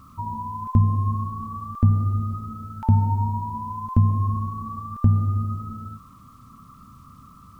I generate drum bass six times and whistle two times, and I apply reverberation.